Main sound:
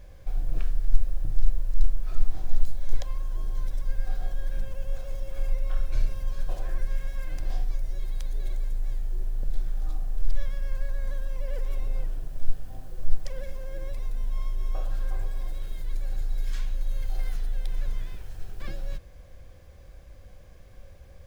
mosquito